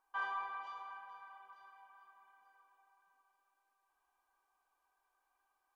Correct Blips
achievement, application, beep, bleep, blip, bootup, click, clicks, correct, design, effect, fx, game, gui, hud, interface, intro, intros, menu, positive, sfx, soft, soft-beep, soft-click, sound, startup, success, ui